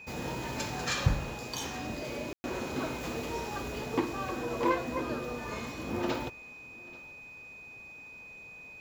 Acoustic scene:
crowded indoor